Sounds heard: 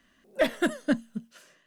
giggle, laughter, human voice